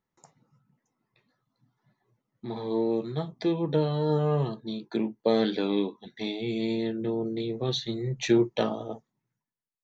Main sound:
sigh